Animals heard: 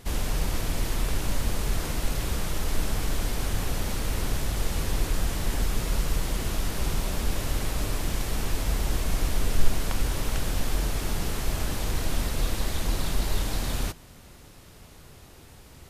Ovenbird